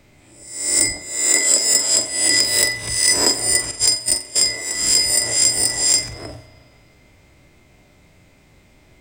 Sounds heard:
cutlery dishes, keyboard typing